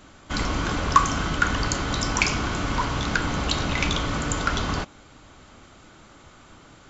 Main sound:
pump